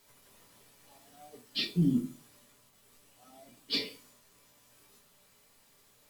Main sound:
sneeze